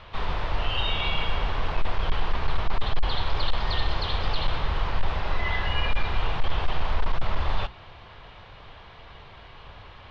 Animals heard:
Ovenbird, Red-eyed Vireo, Wood Thrush